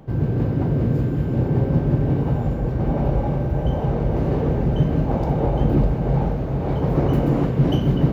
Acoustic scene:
subway